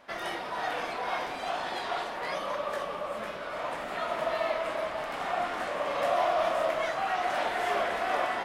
Field-recording of a Dutch soccermatch.
Recorded in the Cambuur Stadium in Leeuwarden Netherlands.